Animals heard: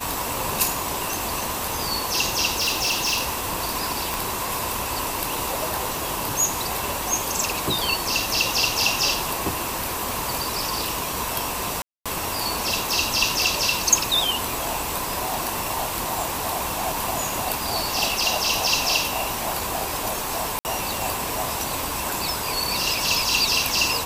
Cinnamon Bracken-Warbler, Hartlaub's Turaco